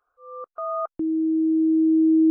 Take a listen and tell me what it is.
DS FH Fanny tones 4
Fanny asks…”que significa” “what does it mean?”, processed changing pitch, fade n synthesis
Zoom h4, hi gain.
beep, short, tone